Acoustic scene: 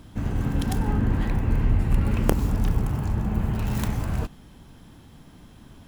bus